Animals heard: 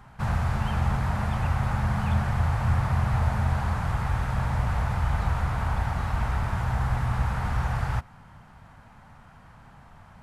American Robin